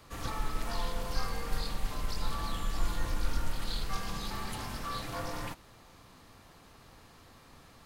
Rode Bells
Recorded in the village of Rode, Somerset, UK. Church bells (roughly half a mile away), rain, running water, birdsong, passing car.